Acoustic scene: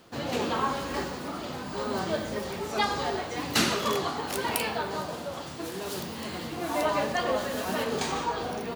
cafe